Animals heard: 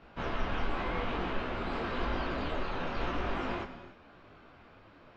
unidentified bird